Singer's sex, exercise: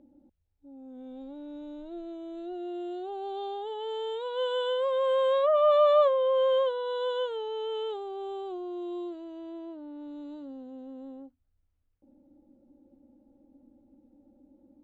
female, scales